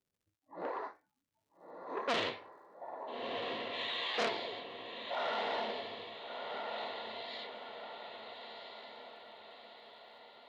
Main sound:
sniff